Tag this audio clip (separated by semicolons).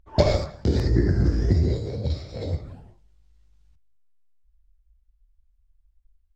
alien; big; character; choked; creature; demogorgon; design; disgusting; experimental; fi; flam; greave; monster; saliva; sci; sounds; troll; ufo; who